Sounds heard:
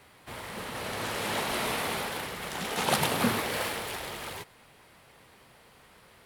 waves and surf, ocean, water